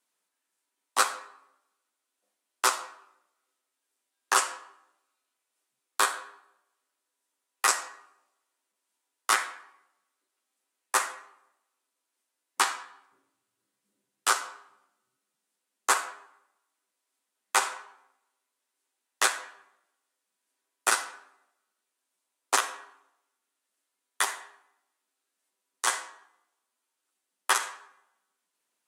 I made a drum recording of We are the world, and this is the handclap track for it. I made some different takes and mixed together. Lots of reverb.
There is also a tambourine track and drums track for the song, synced.